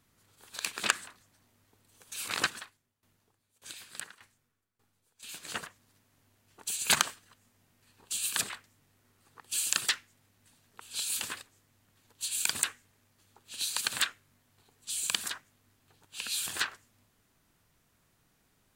Flipping through a book
Book flipping. Reading a book.
book, paper, library, reading, booklet, words, page, pages, Flipping, papers